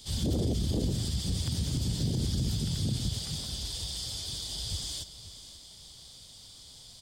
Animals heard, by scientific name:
Psaltoda plaga